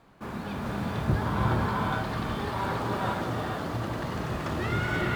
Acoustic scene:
residential area